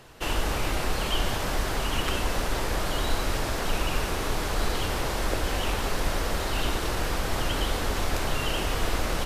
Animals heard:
Red-eyed Vireo